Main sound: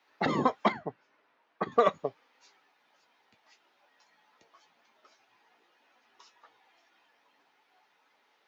cough